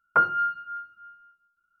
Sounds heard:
piano, keyboard (musical), musical instrument, music